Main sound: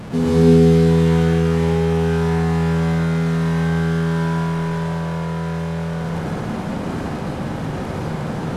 guitar